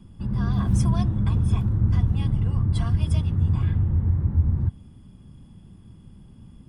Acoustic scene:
car